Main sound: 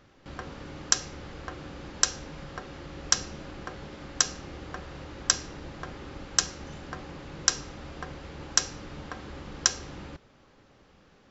valve